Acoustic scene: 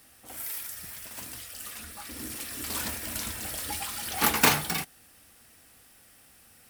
kitchen